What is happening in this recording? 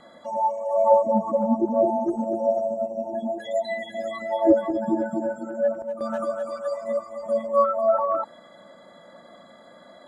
Electric guitar with a gliding time stretch.
contraction, dilation, electric, filtering, guitar, heavy, noise, outer, sci-fi, space